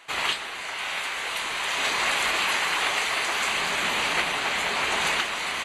thunderstormy balcony070610
07.06.2010: about 15.00. the thunderstorm was coming. the rain and strong wind. recorded from my balcony (Poznan, Górna Wilda street). the bells sound and noise made by the clothes airer and ladder standing on my balcony.
more on: